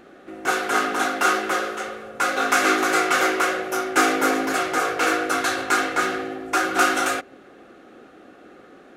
sound of some blacksmiths working. sonido de herreros trabajando.